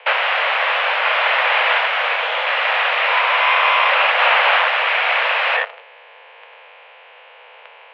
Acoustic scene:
kitchen